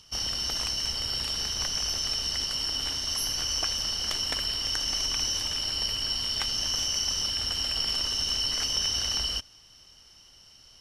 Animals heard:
White-eared Ground-Sparrow